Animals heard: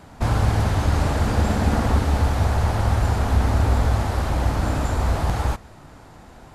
unidentified bird